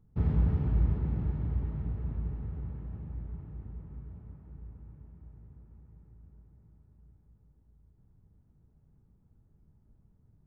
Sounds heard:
explosion